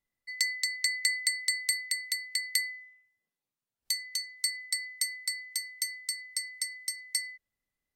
spoon tapping glass
The sound of a spoon tapping on a glass, producing a clear ringing sound. Often used to get attention at formal occasions or large dinner settings.
Glass, Ringing, Spoon, Tapping